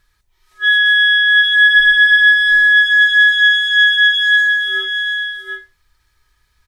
Part of the Good-sounds dataset of monophonic instrumental sounds.
instrument::clarinet
note::Gsharp
octave::6
midi note::80
good-sounds-id::2327
single-note, clarinet, multisample, Gsharp6, good-sounds, neumann-U87